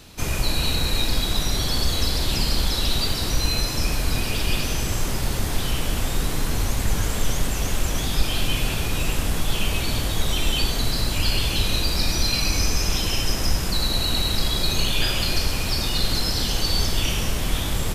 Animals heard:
Black-and-white Warbler, Black-throated Blue Warbler, Eastern Wood pewee, Red-eyed Vireo, Tufted Titmouse, Winter Wren